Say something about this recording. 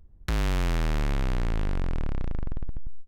GNP Bass Drum - Drop The Soap
Huge Bass Drop dripping with distortion.
bass, drop, gabber, gnp, hardcore, hit, kick, kick-drum, powernoise, single